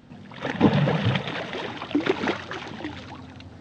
Fish Splashing Release 2
Splashing sounds of a fish being released back into the water
fish, fish-release, fish-return, splash, water